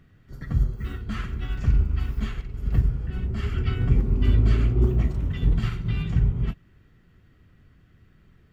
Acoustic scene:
car